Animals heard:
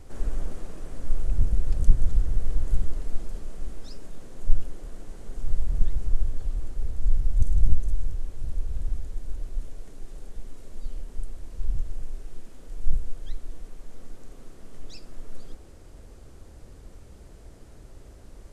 Hawaii Amakihi